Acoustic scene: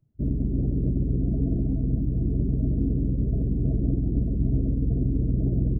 car